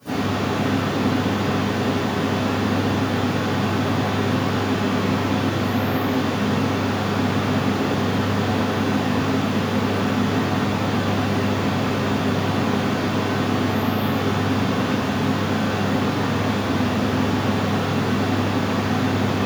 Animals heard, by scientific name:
Poecilimon pseudornatus